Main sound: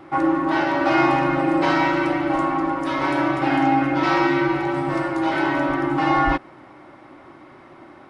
bell